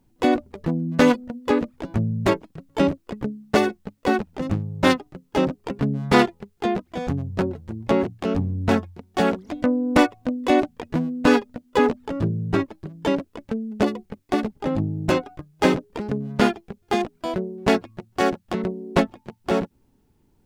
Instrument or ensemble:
acoustic guitar